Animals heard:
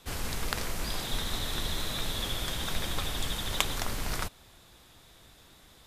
Hairy Woodpecker